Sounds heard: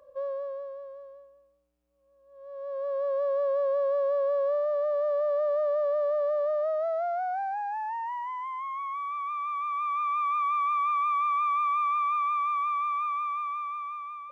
musical instrument, music